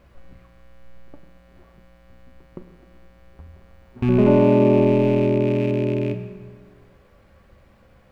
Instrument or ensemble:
electric guitar